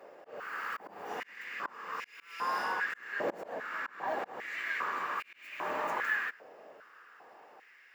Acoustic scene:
subway